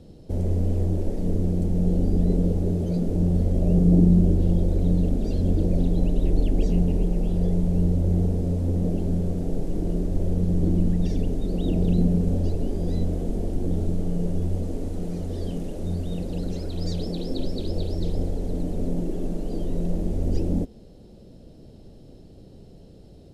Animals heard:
Hawaii Amakihi, Hawaii Elepaio, House Finch